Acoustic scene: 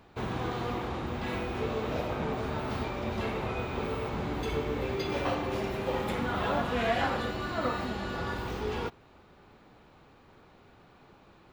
restaurant